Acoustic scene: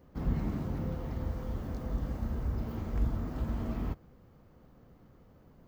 park